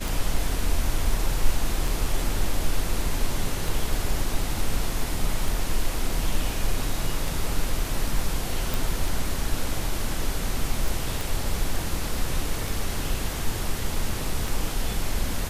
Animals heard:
Red-eyed Vireo